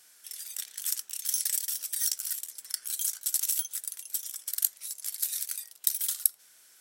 Metal Jingling Slightly Noisey 2
jingling, metal, metallic, textural